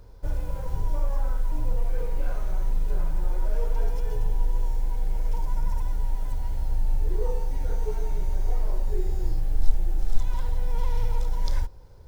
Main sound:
mosquito